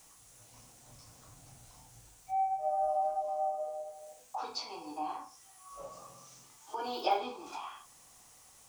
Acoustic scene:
elevator